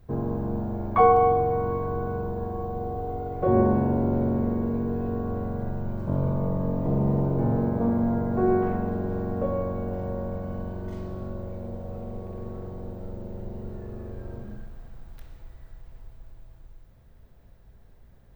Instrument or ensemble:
solo piano